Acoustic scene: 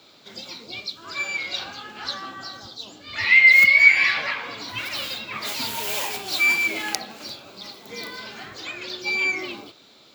residential area